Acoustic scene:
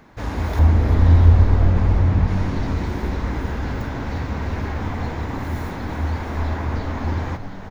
residential area